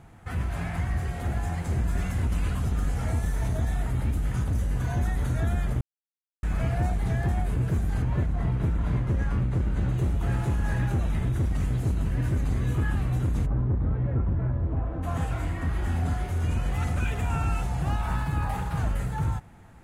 SEA 2 Thailand, Bangkok, Khaosan Road, Walk through, Music Chaos
Bangkok / Thailand, Khaosan Road, Walkthrough
Party on the street on weekend, Music chaos from multiple Bars and Clubs, getting more quiet towards the end
Date / Time: 2016, Dec. 30 / 1h22m
field-recording, party, khaosan, streetlife, bangkok, thailand